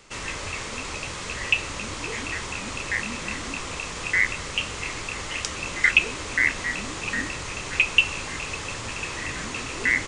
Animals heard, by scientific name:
Boana bischoffi, Leptodactylus latrans, Sphaenorhynchus surdus